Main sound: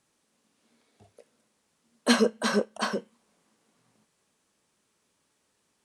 cough